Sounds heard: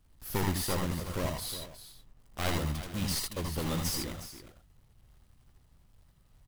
male speech and man speaking, speech, human voice